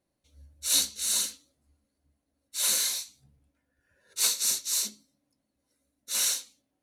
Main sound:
sniff